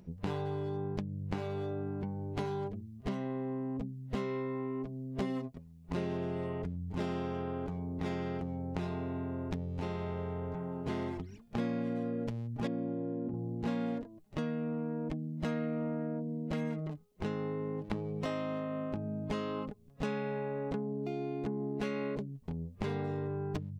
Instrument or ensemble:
acoustic guitar